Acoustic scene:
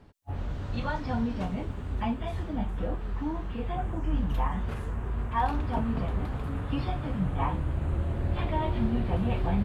bus